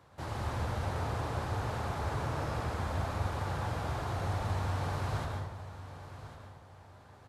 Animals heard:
Ovenbird, Red-winged Blackbird